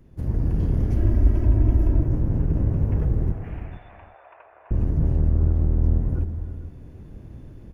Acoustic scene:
bus